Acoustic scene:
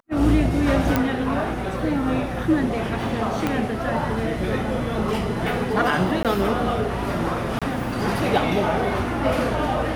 restaurant